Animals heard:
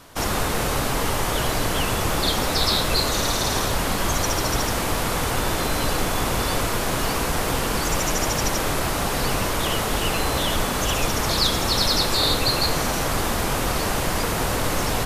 Fox Sparrow, Mountain Chickadee, Western Tanager, Yellow-rumped Warbler